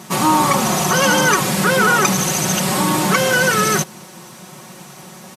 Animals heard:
Hadada Ibis